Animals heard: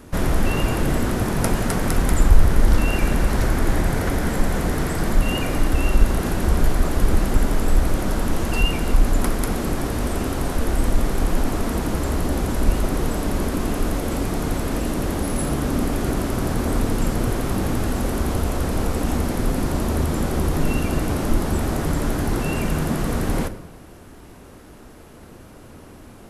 Tufted Titmouse